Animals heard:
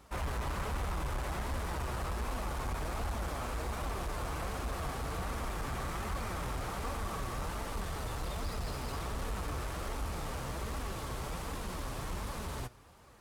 Yellow-rumped Warbler